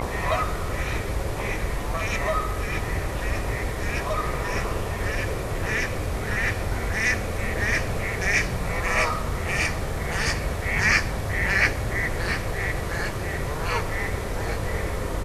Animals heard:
Canada Goose, Mallard